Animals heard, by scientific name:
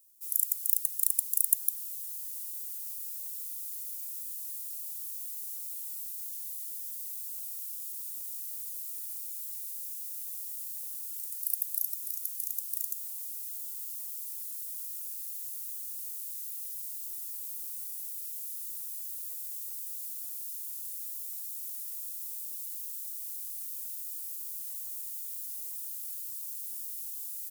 Barbitistes ocskayi